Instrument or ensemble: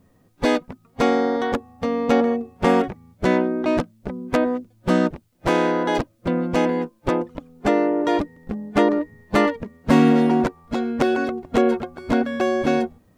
acoustic guitar